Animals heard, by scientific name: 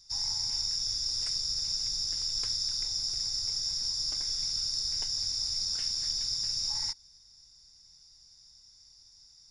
Boana albopunctata